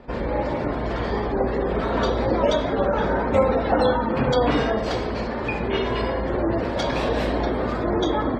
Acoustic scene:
restaurant